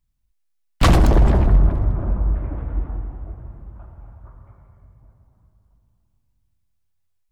Explosion, Impact, Break gravel, reverb
Channel : Mono